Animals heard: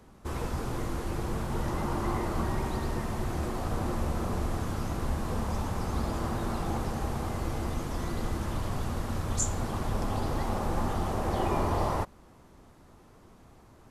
Rufous-capped Warbler